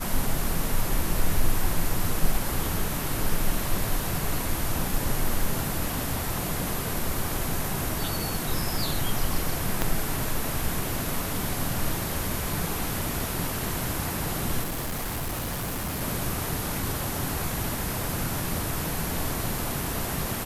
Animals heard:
Gray-crowned Rosy-Finch, White-crowned Sparrow